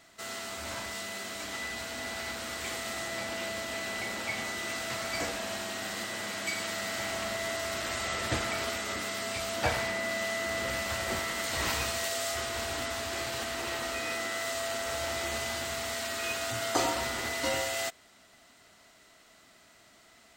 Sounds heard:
cutlery dishes, microwave, running water, vacuum cleaner